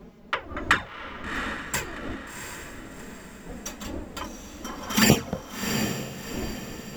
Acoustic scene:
kitchen